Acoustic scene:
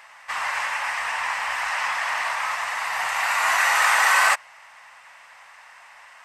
street